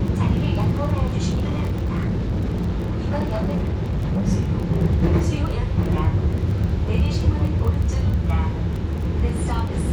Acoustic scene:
subway